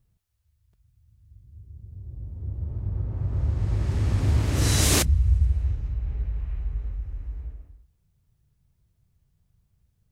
Buildup/Jumpscare/Vanish sound
A sound to use in a game
Made with Native Instrument's Rise And Fall plugin